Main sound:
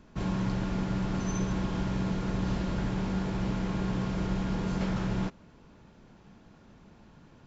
pump